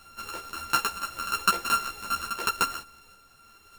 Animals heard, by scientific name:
Boana bischoffi, Boana faber, Sphaenorhynchus surdus